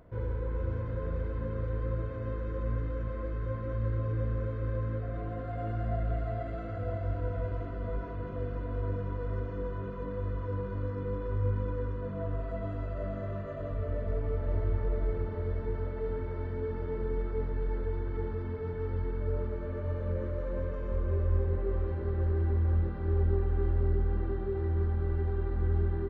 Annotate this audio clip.
Relaxation music #60
Relaxation music made for various purposes, No need to ask for permission it's free for everyone!
Created by using a synthesizer and recorded with Magix studio. Edited with audacity.